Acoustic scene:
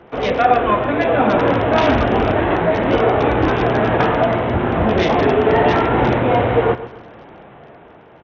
crowded indoor